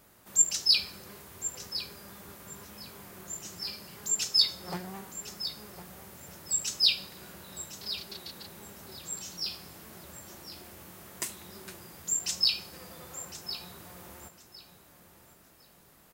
20070918.late.summer.03
a single bird species and flies. In scrub near Doñana, S Spain
ambiance, nature, birds